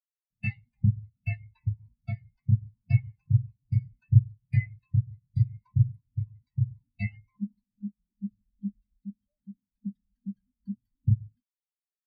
Street drummer recorded in Cologne
town, koln, soundscape, people, atmosphere, general-noise, field-recording, ambient, ambiance, noise, city, ambience, street, traffic, drummer, cologne